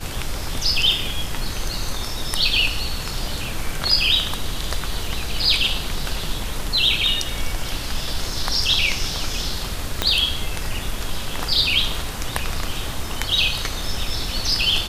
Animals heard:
Indigo Bunting, Ovenbird, Red-eyed Vireo, Wood Thrush